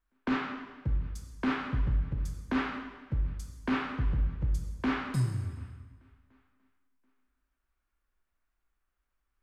Jarbie Drum Intro
Playing around in Ableton Live 10 Lite, with my Alesis Recital Pro and iRig Keys midi devices. Might make a great podcast intro. Drums are "Jarbie Kit" in AL10L.
alesis, beat, drum, intro, introduction, irig, jarbie, podcast, theme